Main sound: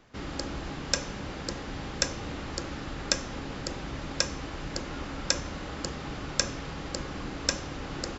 valve